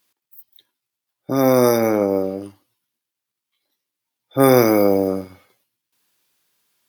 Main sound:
sigh